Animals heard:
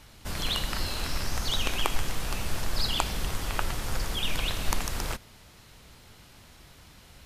Black-throated Blue Warbler, Red-eyed Vireo